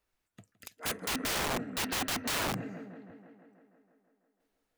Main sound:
throat clearing